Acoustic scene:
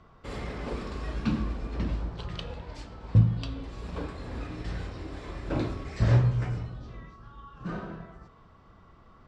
elevator